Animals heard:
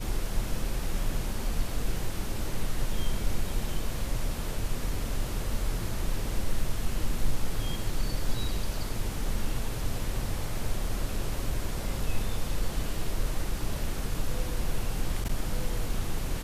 Black-and-white Warbler, Hermit Thrush, Mourning Dove, Ovenbird